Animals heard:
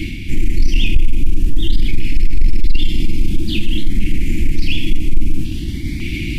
Blackburnian Warbler, Pine Warbler, Red-eyed Vireo